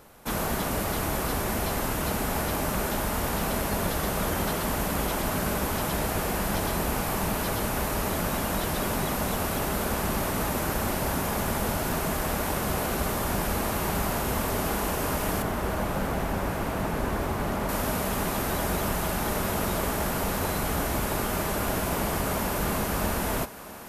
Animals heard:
Rock Wren, White-crowned Sparrow